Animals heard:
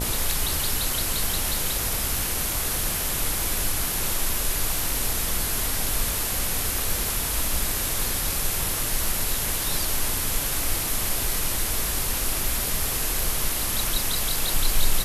Hawaii Amakihi